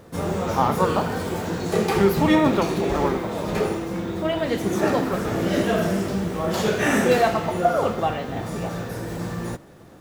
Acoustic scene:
cafe